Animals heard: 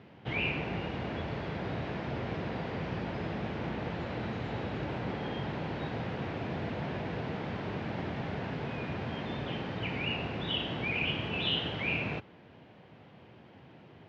Blackburnian Warbler, Hermit Thrush, Scarlet Tanager